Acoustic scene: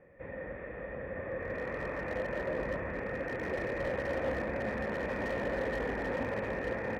street